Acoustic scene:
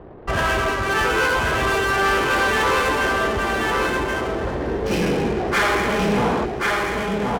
subway station